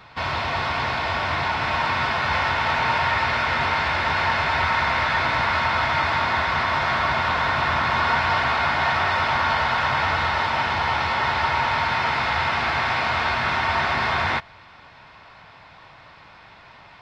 tube radio shortwave longwave noise interference hiss faint signal
A faint radio signal with a bit of hiss, captured on an old tube radio with a long antenna.
tube, radio, noise, interference, faint, signal, hiss, longwave, shortwave